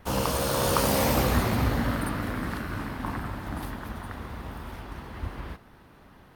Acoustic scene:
residential area